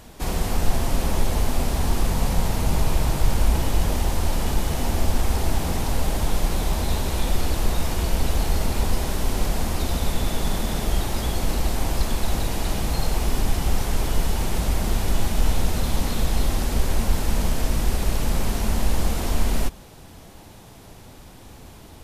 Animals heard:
Ovenbird, Red-breasted Nuthatch, Winter Wren